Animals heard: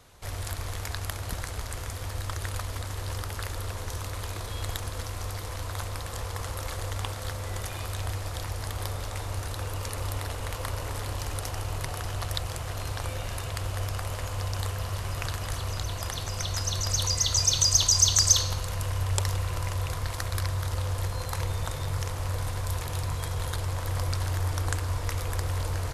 Ovenbird, Wood Thrush